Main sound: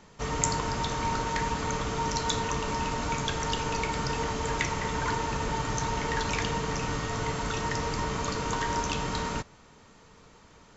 pump